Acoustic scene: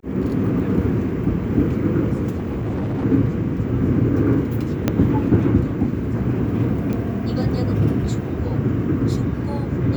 subway